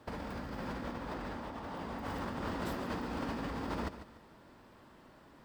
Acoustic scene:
residential area